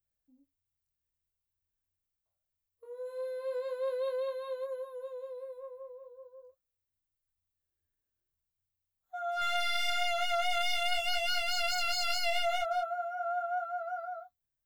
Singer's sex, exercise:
female, long tones